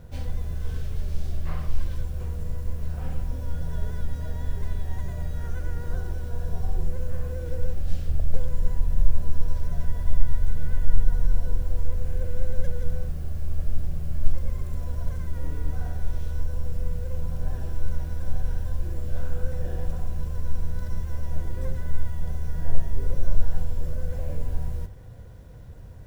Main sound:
mosquito